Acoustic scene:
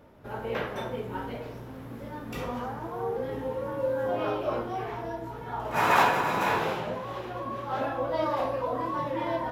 cafe